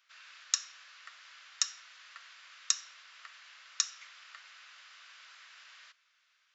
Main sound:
valve